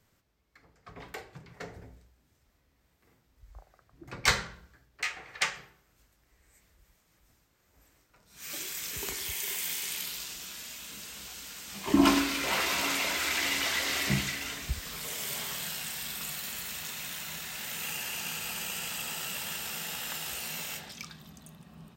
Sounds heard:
door open close, running water, toilet flushing